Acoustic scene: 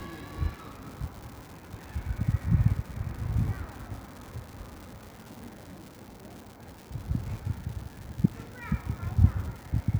park